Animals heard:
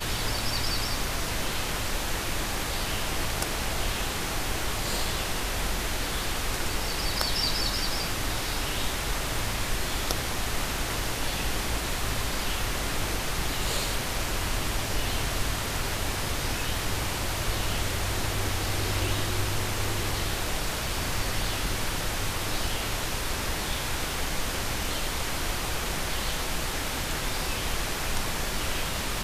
Ovenbird, Red-eyed Vireo